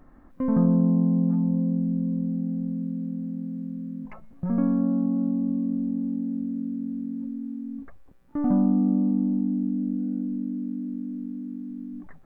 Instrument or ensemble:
electric guitar